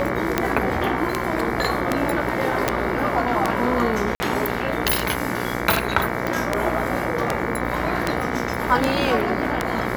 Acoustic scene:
crowded indoor